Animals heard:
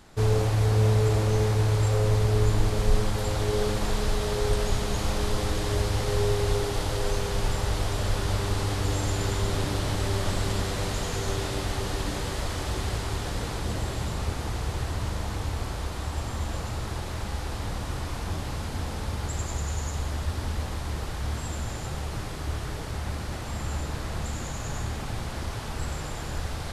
Black-capped Chickadee